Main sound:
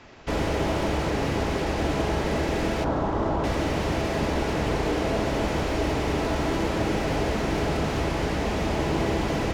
fan